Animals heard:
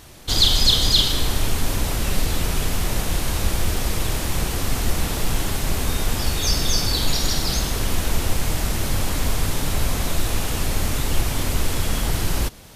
Indigo Bunting, Ovenbird